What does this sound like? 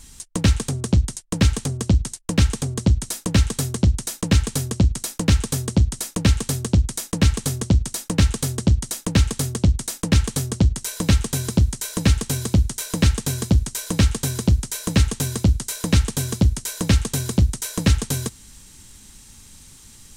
Homework Inspired House/Techno Drum Loop (124 bpm)
124-bpm, beat, drum, drum-loop, drums, hard, house, loop, percussion-loop